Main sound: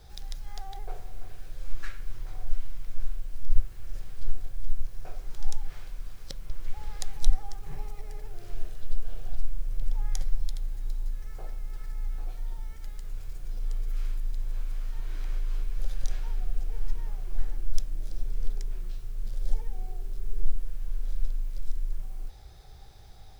mosquito